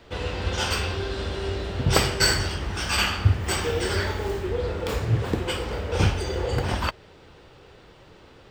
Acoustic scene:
restaurant